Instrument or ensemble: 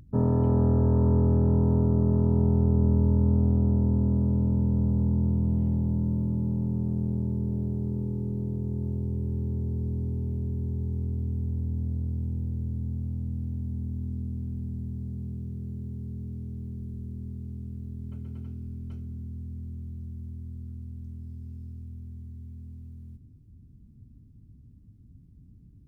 grand piano